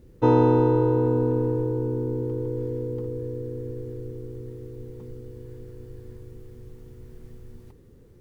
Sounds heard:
acoustic guitar, guitar, plucked string instrument, musical instrument, music